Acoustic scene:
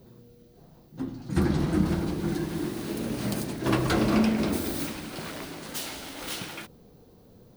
elevator